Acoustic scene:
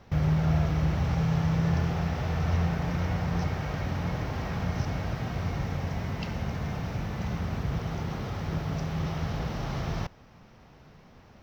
residential area